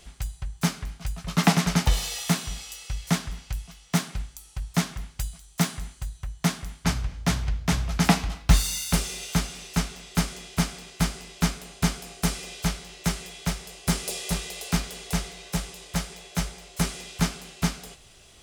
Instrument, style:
drum kit, rock